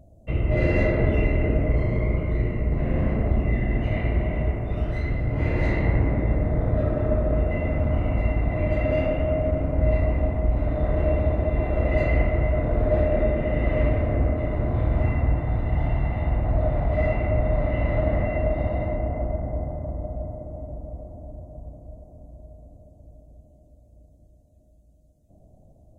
Creepy Ambient Noises
Creepy noises in the distance. Got the inspiration from watching The Colony when they suddenly start hearing strange sounds from far away of the zombies/cannibals living in the shelter. This sound could really be used for a LOT of things!
and one of my own deep rumble ambiences
It won't take long, it's super easy and you'll totally make my day!
Ambience, Background, Colony, Creak, drone, Loud, Scary, Sci-Fi, Strange, Zombie, Zombies